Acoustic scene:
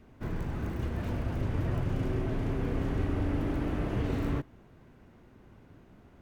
bus